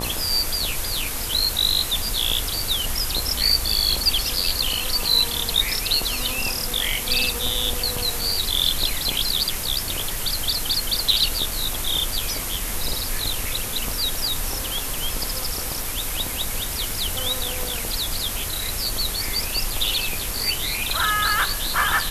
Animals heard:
Erckel's Francolin, Eurasian Skylark, Hawaii Amakihi